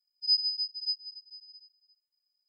Warning: It can be loud, Adjust the Volume
This is definitely something sharp!
This sound can for example be used in films, for example if a person is about to stab the main character from behind - you name it!
If you enjoyed the sound, please STAR, COMMENT, SPREAD THE WORD!🗣 It really helps!
cinematic, creepy, cutscene, danger, deadly, film, game, horror, knife, nightmare, sharp, sinister, spooky, suspense, threat